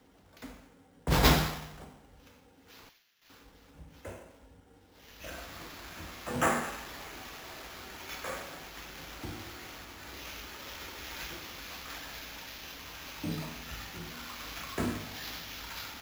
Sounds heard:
door open close, footsteps